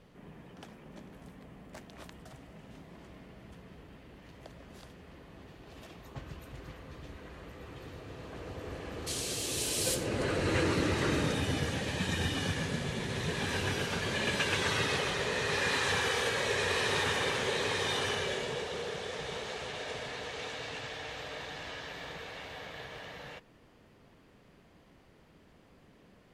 short train cross countryside + steps
countryside : steps - walking on beton, little walking on grit , horse, dog, dogs, birds
countryside, walk, steps, train, ambience